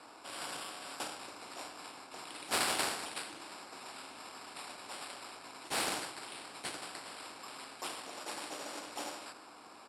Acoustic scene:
restroom